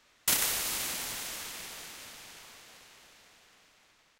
funnel hall test huge
Artificial impulse responses created with Voxengo Impulse Modeler. I made a long hallway, slightly funnel shaped. It was HUGE!
impulse, response, reverb, convolution, ir